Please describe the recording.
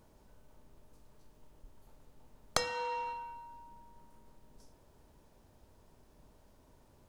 pan slam
frying pan falling